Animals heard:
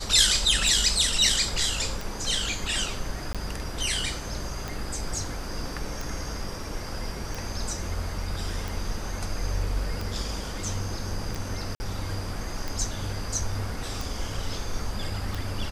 Boat-billed Flycatcher, Rufous-capped Warbler